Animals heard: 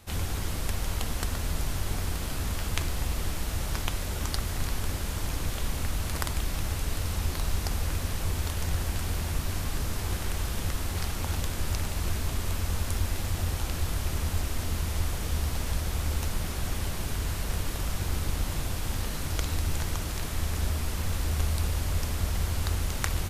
Black-throated Blue Warbler